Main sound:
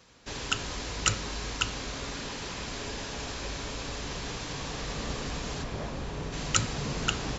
valve